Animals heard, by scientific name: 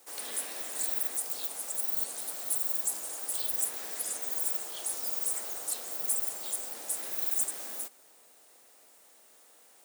Tessellana orina